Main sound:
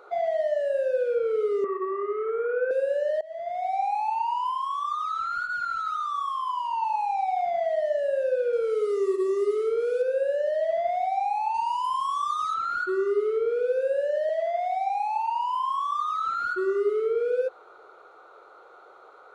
siren